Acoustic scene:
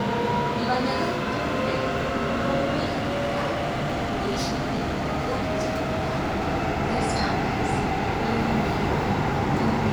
subway